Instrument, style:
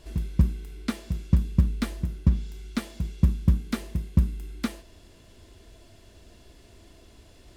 drum kit, rock